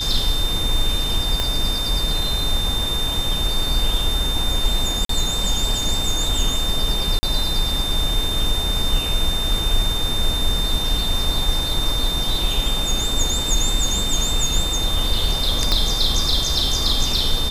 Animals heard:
Black-and-white Warbler, Black-capped Chickadee, Black-throated Blue Warbler, Ovenbird, Pine Warbler, Red-breasted Nuthatch, Red-eyed Vireo